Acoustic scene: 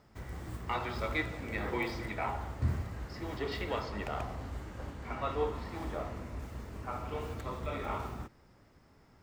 residential area